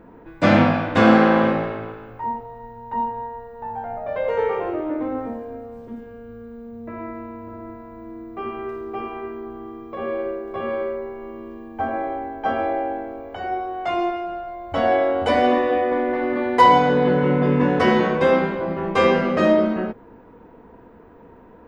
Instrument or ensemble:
solo piano